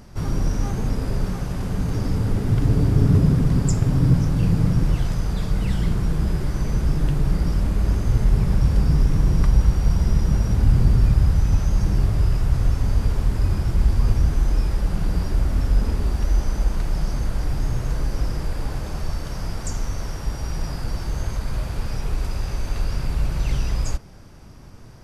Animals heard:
Boat-billed Flycatcher, Rufous-capped Warbler